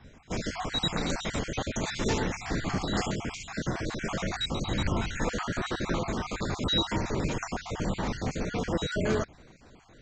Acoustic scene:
subway station